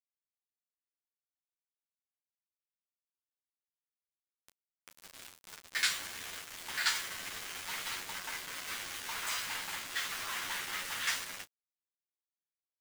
Balcony Ambiance
Ambiance recording on balcony near train tracks. Residential area, distant traffic, seagulls, train passing by. Stereo XY recording using two shotgun mics on a zoom f8.
ambiance, balcony, balcony-ambiance, city, distant-traffic, field-recording, residential, seagulls, train-pass-by